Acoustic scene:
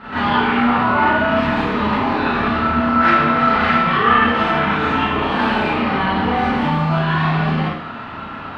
cafe